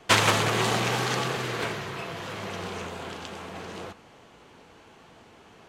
57 chevy drive away and distant tire squeal 1-2
A 57 Chevy running the engine and then driving away from gravel to pavement with a tire squeal in the distance
drive, away